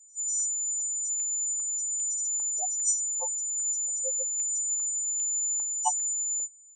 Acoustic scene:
cafe